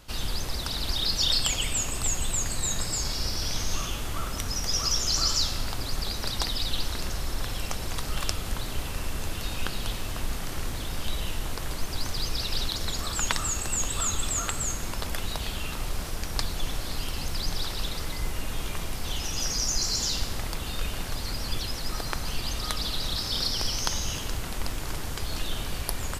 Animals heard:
American Crow, Black-and-white Warbler, Black-throated Blue Warbler, Chestnut-sided Warbler, Hermit Thrush, Mourning Warbler, Pine Warbler, Red-eyed Vireo, Yellow-rumped Warbler